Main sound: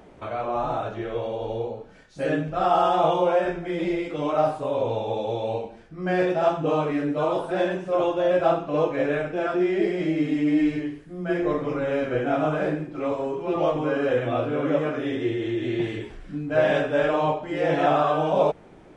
singing